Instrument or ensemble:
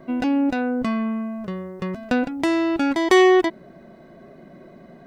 acoustic guitar